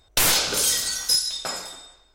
40x40cm WindowGlass PVC 3
Sound of breaking 40x40 cm window glass above PVC floor.